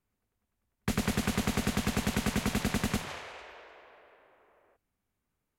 Konekivääri, sarjatuli, ampuminen / A machine gun, Russian Maxim, shooting, sustained fire, variable distances
Venäläinen kk Maxim. Sarjatulta, kaikua, etäisyys vaihtelee.
Paikka/Place: Suomi / Finland / Hämeenlinna, Hätilä
Aika/Date: 01.11.1984
Ammunta, Ampuminen, Ase, Aseet, Field-Recording, Finland, Finnish-Broadcasting-Company, Firing, Gun, Gunshot, Konetuliase, Laukaukset, Laukaus, Sarjatuli, Shooting, Shot, Soundfx, Suomi, Sustained-fire, Tehosteet, Weapon, Weapons, Yle, Yleisradio